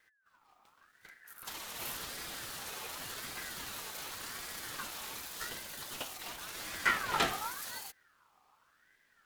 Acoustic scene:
kitchen